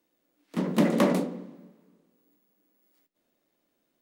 Metal Hit
punshing metal plate
impact, Hit, Tool, Boom, hitting, Crash, punsh, Metal, clong